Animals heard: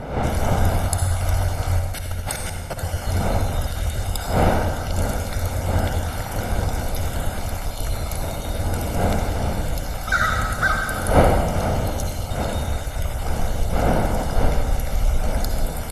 American Crow, Black-capped Chickadee